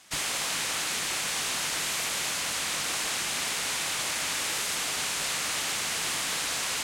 Forest WildRiver Atmo
Normally this is a small creek in the forest - but this time after 4 Days of constant rain, the creek became a river - and ran wildly through the forest. This pack contains different recordings from further away and close up of the flowing creek. So could be useful for a nice soundmontage of getting closer to a waterstream or hearing iht from a distance.....